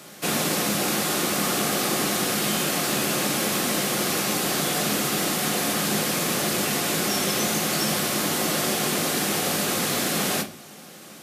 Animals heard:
Brown Creeper